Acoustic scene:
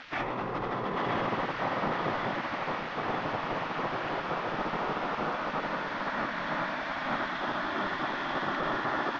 residential area